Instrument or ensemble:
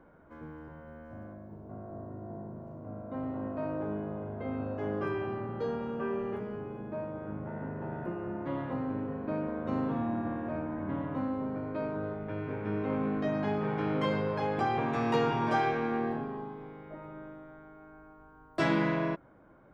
solo piano